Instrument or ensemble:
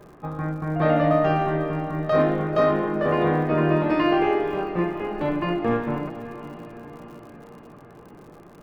solo piano